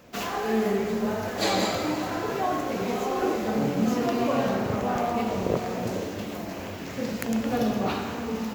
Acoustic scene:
crowded indoor